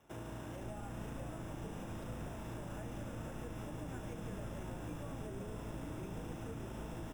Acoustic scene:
subway